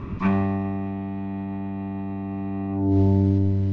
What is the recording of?
A real cello playing the note, G2 (2nd octave on a keyboard) by playing the open G string (third lowest string). Eighth note in a C chromatic scale. All notes in the scale are available in this pack. Notes played by a real cello can be used in editing software to make your own music.